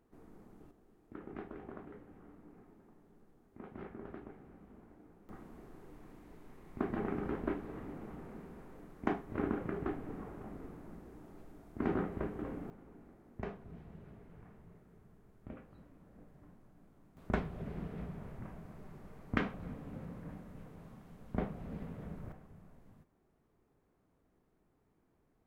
distant fireworks 2017-05-09
fireworks, h5, zoom